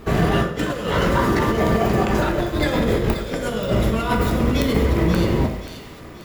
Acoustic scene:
residential area